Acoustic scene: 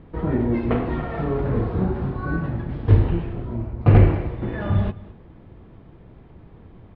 elevator